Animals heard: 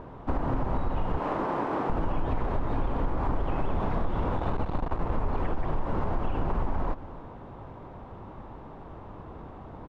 American Robin, Black-throated Blue Warbler, Red-eyed Vireo